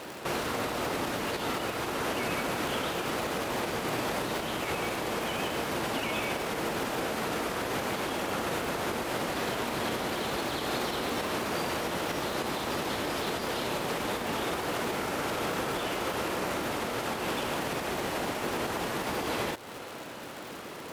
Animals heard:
American Robin, Ovenbird